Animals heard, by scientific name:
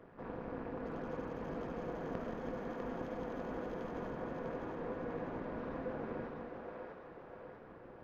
Poecilimon ebneri